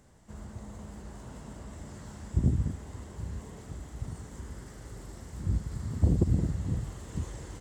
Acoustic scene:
street